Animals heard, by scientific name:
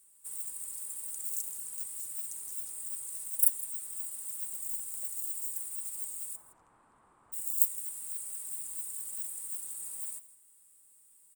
Tessellana tessellata